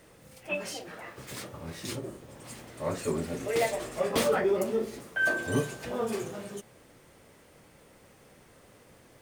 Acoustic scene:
elevator